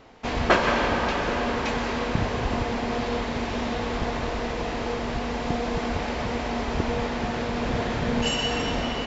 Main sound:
fan